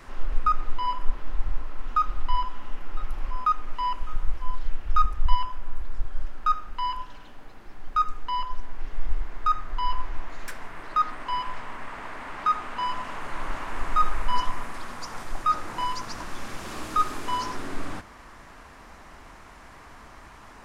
pedestrian crossing signal in miyoshi city, tokushima, japan